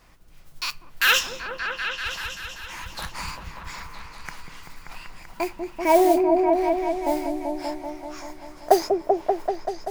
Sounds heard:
speech, human voice